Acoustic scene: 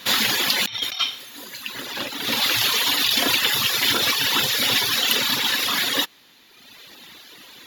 kitchen